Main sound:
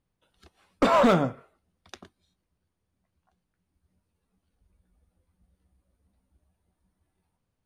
cough